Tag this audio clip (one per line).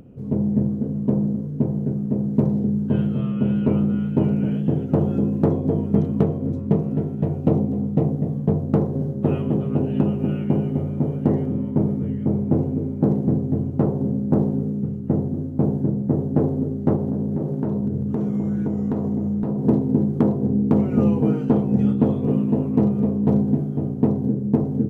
royal-place
india
ladakh
gompa
field-recording
monk
stok
sutra
drum